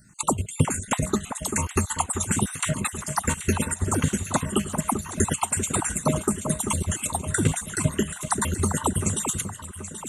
I've made this out of a few drum samples in FL Studio and placed a deep rolling bassline underneat it to make it flow.